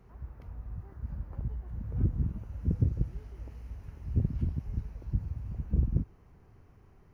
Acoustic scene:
park